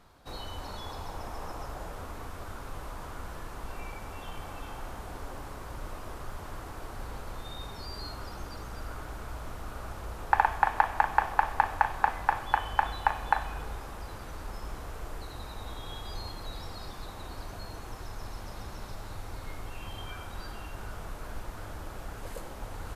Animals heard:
American Crow, Hermit Thrush, Pine Warbler, Winter Wren, Yellow-bellied Sapsucker